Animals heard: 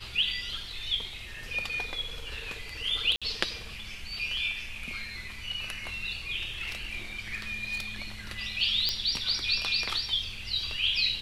Hawaii Amakihi, Iiwi